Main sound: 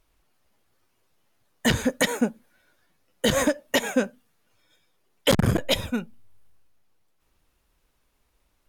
cough